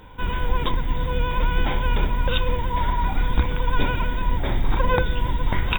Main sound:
mosquito